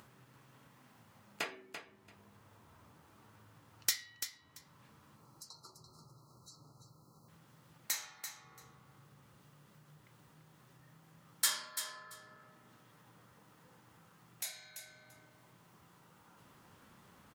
clang metal (hit)
Various metal hits, (clang) with an aluminium strip